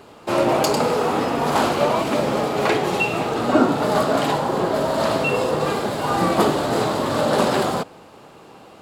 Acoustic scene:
crowded indoor